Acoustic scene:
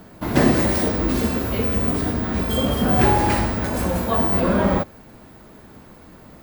cafe